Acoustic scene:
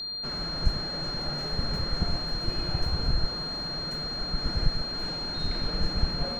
subway station